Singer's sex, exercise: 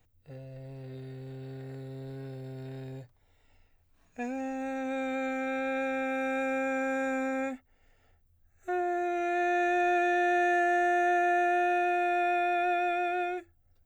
male, long tones